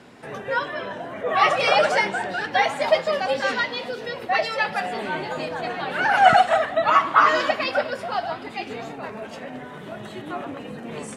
180509-in front of wambierzyce sanctuary 001
09.05.2018: around 14.00 p.m. In front of the Basilica of the Visitation (Polish:Sanktuarium Wambierzyckiej Królowej Rodzin) - a Baroque basilica minor located in Wambierzyce. Ambience. No processing. Recorder zoom h4n with internal mics.